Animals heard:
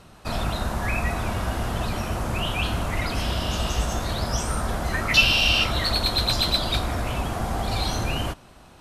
Gray Catbird, Red-eyed Vireo, Red-winged Blackbird